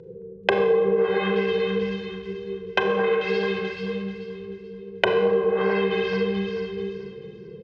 This is a swinging English tuned bell. Another good call bell. Hope you enjoy.
Bells, Church